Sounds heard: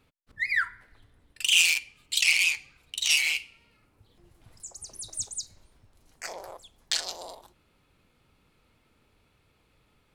bird vocalization and bird call and bird song, bird, wild animals, animal